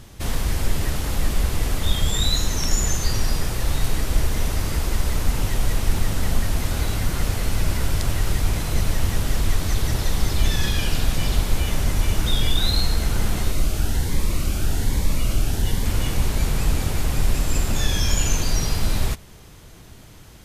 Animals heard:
Blue Jay, Brown Creeper, Eastern Wood pewee, Ovenbird, Red-breasted Nuthatch, Unknown